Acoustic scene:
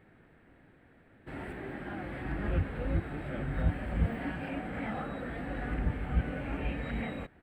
subway station